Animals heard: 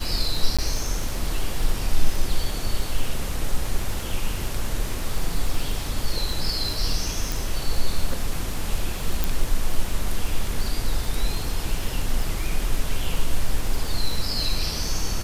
Black-throated Blue Warbler, Black-throated Green Warbler, Eastern Wood pewee, Scarlet Tanager